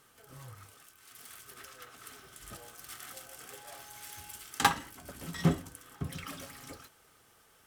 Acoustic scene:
kitchen